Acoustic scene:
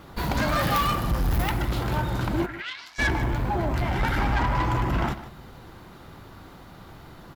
park